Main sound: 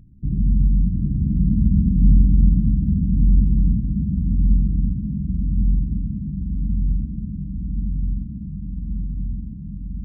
drums